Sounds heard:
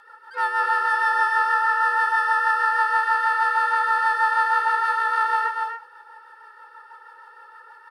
wind instrument and woodwind instrument, musical instrument, music